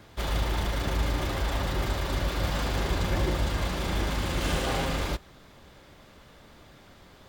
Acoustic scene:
street